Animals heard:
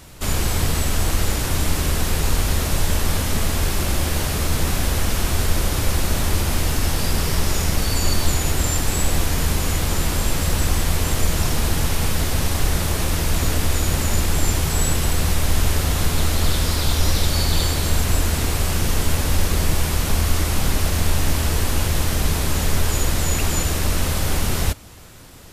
Black-throated Green Warbler, Golden-crowned Kinglet, Ovenbird